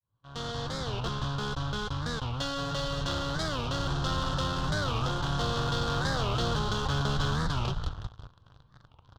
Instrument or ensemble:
acoustic guitar